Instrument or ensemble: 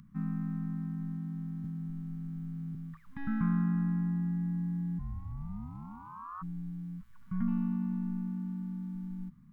electric guitar